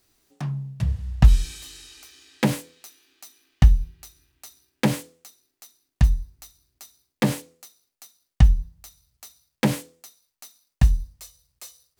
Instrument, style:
drum kit, rock